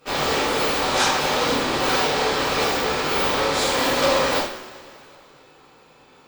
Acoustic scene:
restaurant